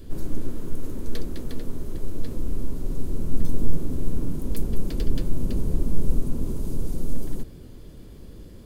Cold Snowy wind
A cold, snowy wind sound recorded at night with something clacking slightly in the backgorund. Occasional wind gusts hit the microphones, making a nice low frequency sound too.
No processing has been applied other than slight amplification.
remote, winter